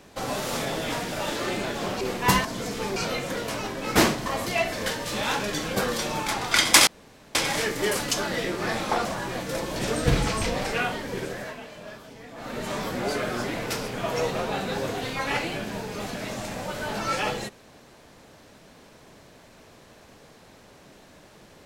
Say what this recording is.
restaurant diner busy entrance cash, kitchen Montreal, Canada
busy, Canada, cash, diner, entrance, kitchen, Montreal, restaurant